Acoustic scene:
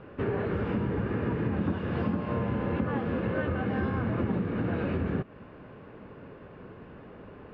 subway